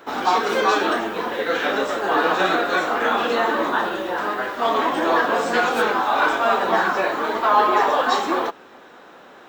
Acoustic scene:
crowded indoor